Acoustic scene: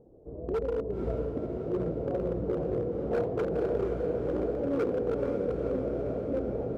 crowded indoor